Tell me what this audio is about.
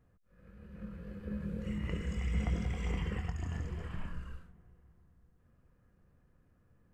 Gruñido de Rata-Humano (Monster/Mutant). Zhile Videogame.
bite, dientes, Gru, ido, mordida, saliva